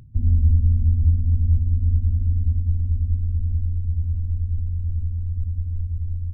Contact mic recording of a large folding clothes hanger/dryer. Tapped and plucked on the stems for hanging clothes to create some weird drone/percussion hits.
Recorded with a LOM Geofon contact microphone into a Sony PCM-A10 handheld recorder.